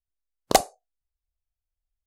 Lid Flip/ Pop - 5
Plastic lid being flipped/ popped off.